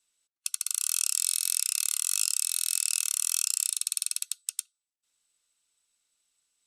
Angel Fly Fish Reel Slow Wind 2
Hardy Angel fly fishing reel winding in slowly
pulling, turning, clicking, reel, fly, winding, retrieve, fishing